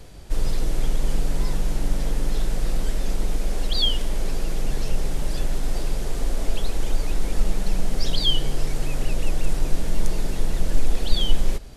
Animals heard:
Hawaii Amakihi